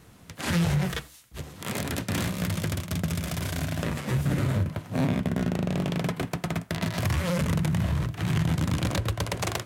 Baloon Randomness 2...
Zoom, DYI, Drum, Baloon, h5